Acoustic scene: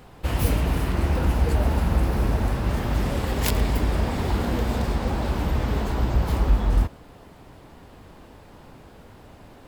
street